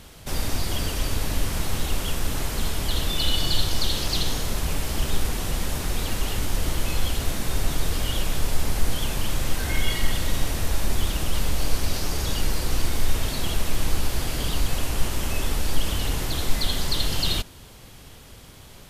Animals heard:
Ovenbird, Red-eyed Vireo, Wood Thrush, Yellow-rumped Warbler